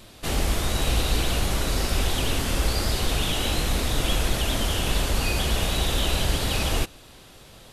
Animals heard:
Eastern Wood-Pewee, unidentified bird